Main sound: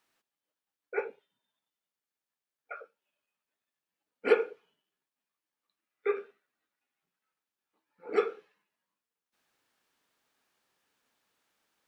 sigh